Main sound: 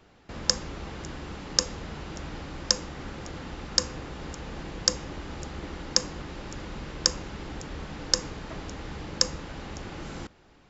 valve